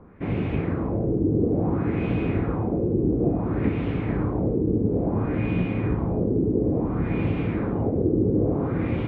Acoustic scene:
subway